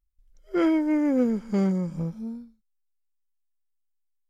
AS076583 Boredom
voice of user AS076583
man, tedium, voice, human, ennui, male, wordless, vocal, weariness, restlessness, boredom